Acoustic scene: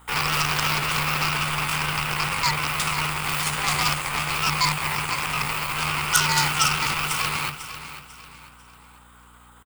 park